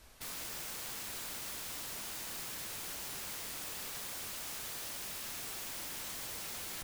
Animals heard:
Black-throated Green Warbler